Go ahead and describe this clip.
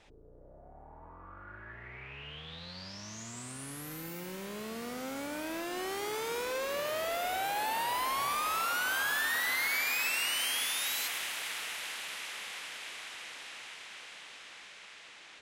Riser Pitched 03b
Riser made with Massive in Reaper. Eight bars long.